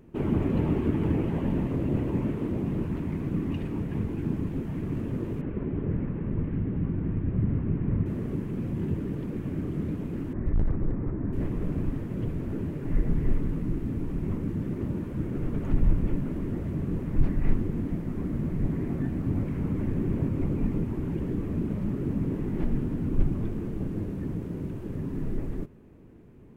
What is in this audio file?
Wind howling on a windy eastern cost night. Yes, it contains lots of classic whistles and howls!